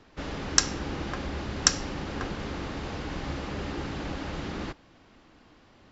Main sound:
valve